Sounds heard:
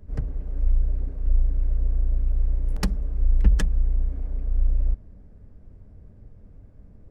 engine, car, motor vehicle (road), vehicle